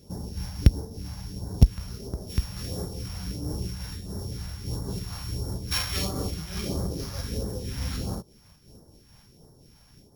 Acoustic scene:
cafe